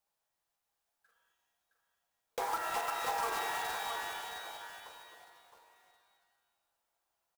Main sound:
cough